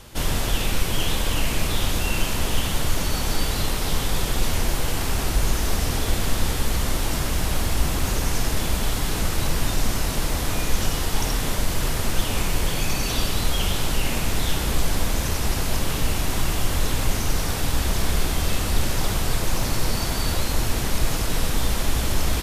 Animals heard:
Black-capped Chickadee, Black-throated Green Warbler, Scarlet Tanager